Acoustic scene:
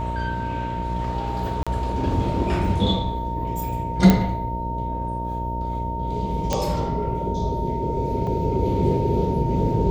elevator